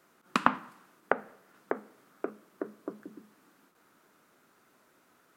Bouncing Ball
The sound of a ball bouncing or hitting a wall.
sport, floor, bounce, fun, wall, ball